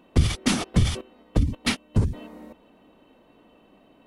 talker 1fll
another maestro drumloop run through a digitech talker.
filtered, vocoded, drumloop, loop, analog, processed